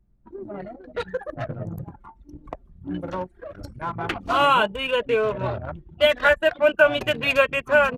Nepalese voices
Conversations outside, recorded on iphone
field-recording, Nepal, voices, people